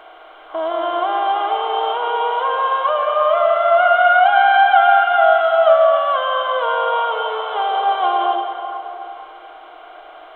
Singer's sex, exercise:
female, scales